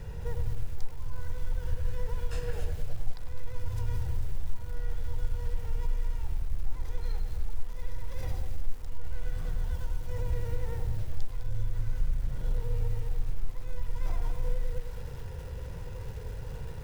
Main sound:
mosquito